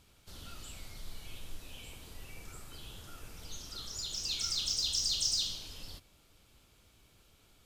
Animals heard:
American Crow, American Robin, Ovenbird, Red-eyed Vireo